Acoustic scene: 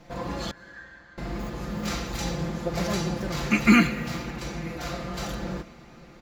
cafe